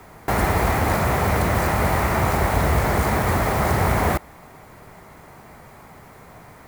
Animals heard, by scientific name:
Stauroderus scalaris